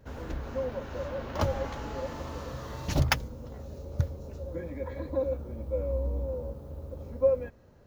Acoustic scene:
car